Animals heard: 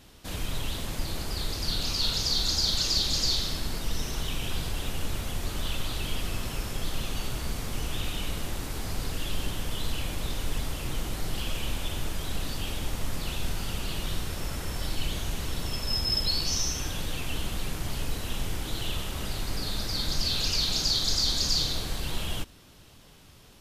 Black-throated Green Warbler, Ovenbird, Red-eyed Vireo